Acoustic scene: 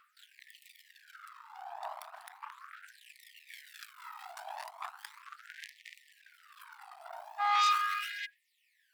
bus